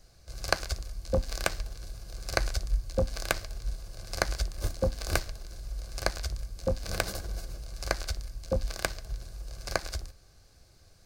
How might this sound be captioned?
RECORD END LOOP
A stereo recording of the end of a record looping with the needle down. Recorded through a floor speaker using
Stereo matched Oktava MC-012 cardioid capsules in an XY Array.
field-recording, sound-effect